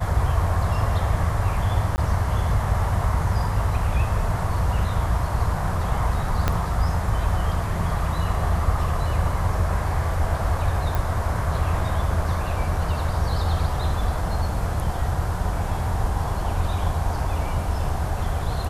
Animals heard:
Common Yellowthroat, Gray Catbird